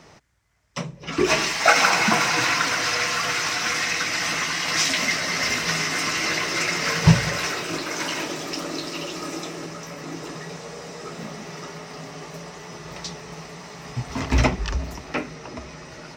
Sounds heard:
door open close, running water, toilet flushing